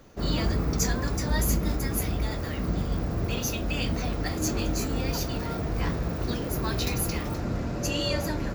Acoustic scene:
subway